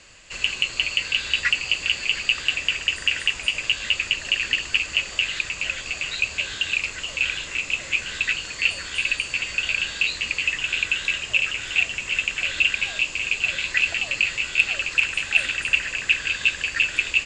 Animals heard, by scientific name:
Boana bischoffi, Elachistocleis bicolor, Scinax perereca, Sphaenorhynchus surdus